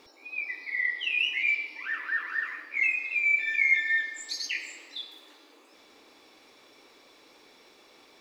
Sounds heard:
bird, wild animals, animal